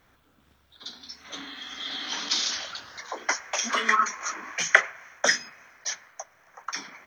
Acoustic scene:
elevator